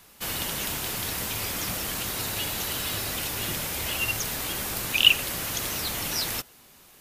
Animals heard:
Yellow-breasted Apalis